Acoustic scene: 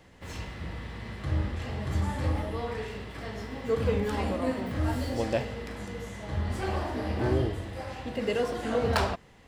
cafe